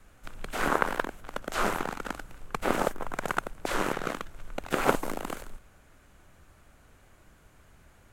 Askeleet lumessa, tie, kävely / A man walking slowly on a snow covered road, snow crunching beneath the feet in the cold
Mies kävelee hitaasti lumisella tiellä, lumi narskuu.
Paikka/Place: Suomi / Finland / Vihti, Jokikunta
Aika/Date: 14.02.1991